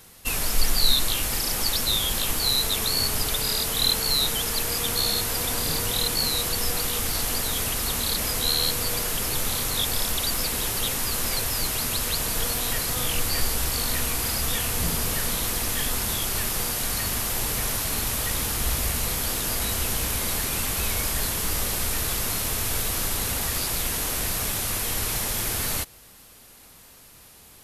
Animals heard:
Erckel's Francolin, Eurasian Skylark